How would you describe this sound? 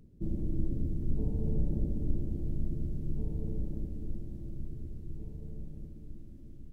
a dark drowsy stab from a horror film i scored; made in Native Instruments Kontakt and Adobe Audition